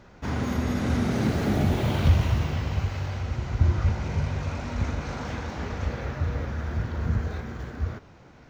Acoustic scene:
residential area